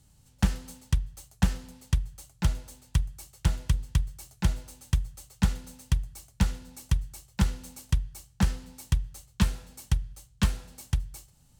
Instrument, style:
drum kit, dance